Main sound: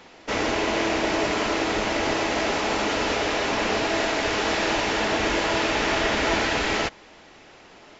fan